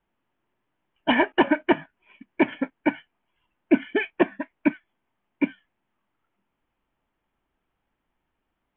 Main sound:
cough